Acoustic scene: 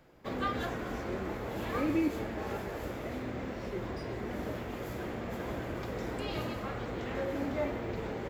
cafe